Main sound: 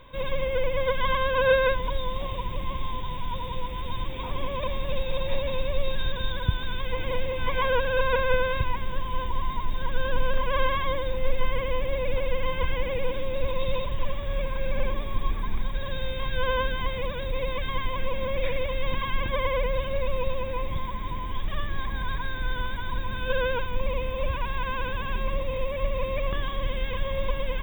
mosquito